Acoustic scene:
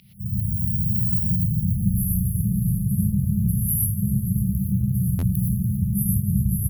subway